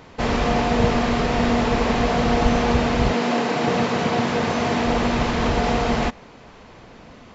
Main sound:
fan